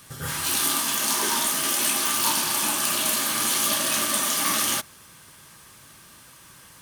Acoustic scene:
restroom